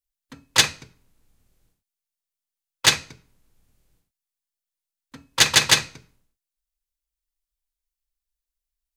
Mechanism Stuck
A mechanism is stuck in a film or game. You just have to crank it harder!
Recorded with Zoom H2. Edited with Audacity.